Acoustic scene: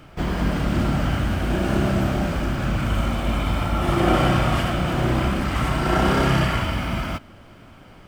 residential area